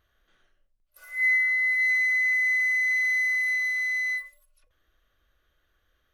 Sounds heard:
wind instrument and woodwind instrument, musical instrument, music